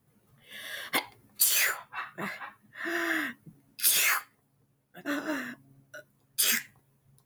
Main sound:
sneeze